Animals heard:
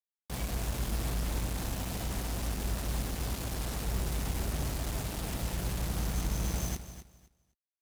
Black-throated Green Warbler, Blue Jay